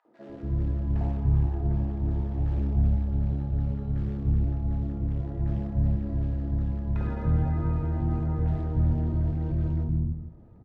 Ambush (Suspense Music)
Made in LMMS Studio
Instruments: Ethereal Pad, Finger Bass, Drums, Brushes, Guitar, Cymbal.
CREEPY, TENSION